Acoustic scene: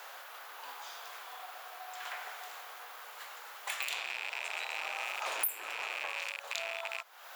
elevator